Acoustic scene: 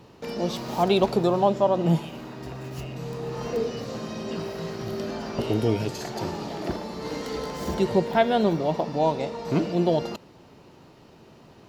cafe